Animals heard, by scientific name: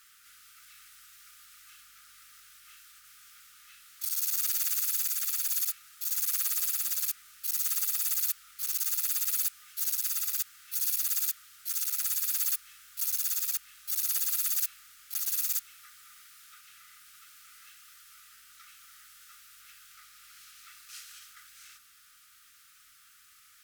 Rhacocleis lithoscirtetes